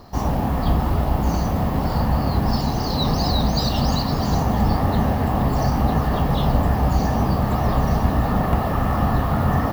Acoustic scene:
residential area